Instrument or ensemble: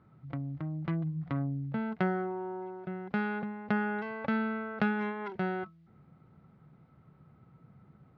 acoustic guitar